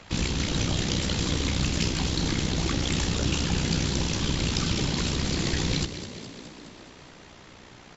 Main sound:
pump